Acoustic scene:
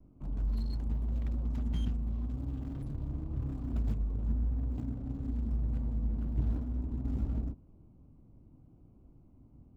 bus